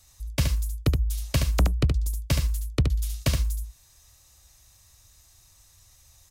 house drumloop 3
Genre: House
Tempo: 125 BPM Drumloop
125, beat, BPM, drum, electro, French, house, loop